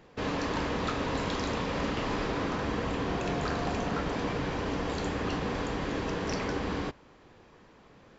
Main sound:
pump